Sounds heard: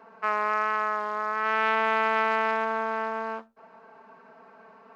trumpet, brass instrument, musical instrument, music